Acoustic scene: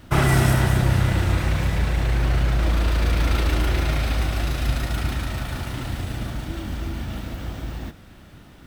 residential area